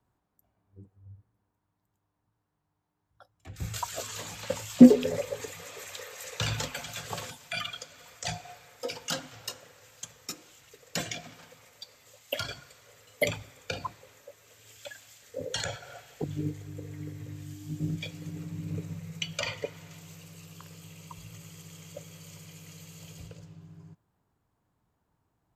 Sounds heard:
cutlery dishes, microwave, running water